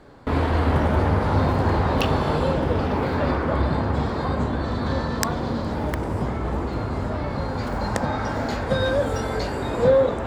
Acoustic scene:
street